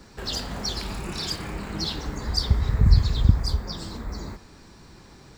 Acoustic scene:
park